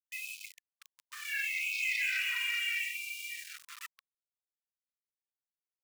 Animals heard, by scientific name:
Leptodactylus podicipinus, Physalaemus albonotatus